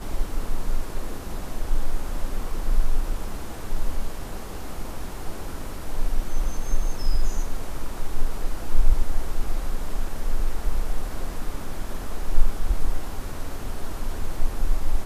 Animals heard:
Black-throated Green Warbler